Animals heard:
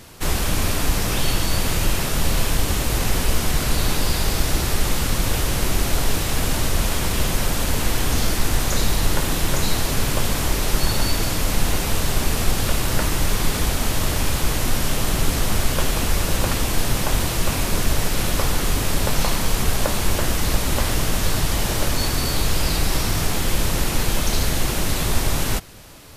Black-throated Green Warbler, Least Flycatcher, Northern Parula